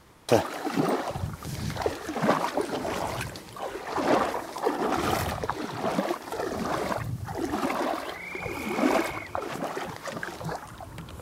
Wading through water
Duck-shooting protester wading towards shore, first day of duck season, Moulting Lagoon, Tasmania, 8.24 am, 09 March, 2013.